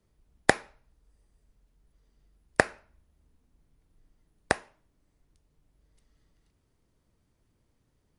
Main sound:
drums